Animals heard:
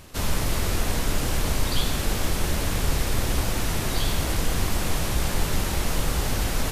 Yellow-bellied Flycatcher